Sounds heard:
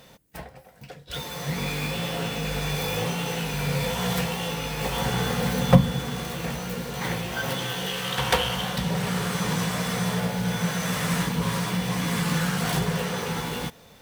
vacuum cleaner